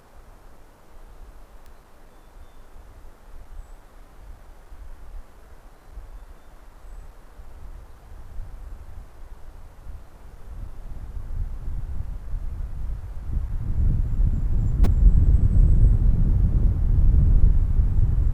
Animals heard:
Golden-crowned Kinglet, Mountain Chickadee